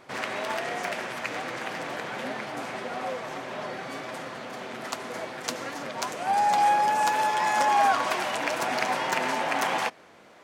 WALLA Ballpark cheering and booing
This was recorded at the Rangers Ballpark in Arlington on the ZOOM H2. The crowd cheers, then boos, then cheers again.